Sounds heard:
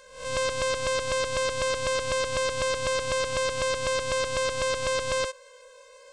alarm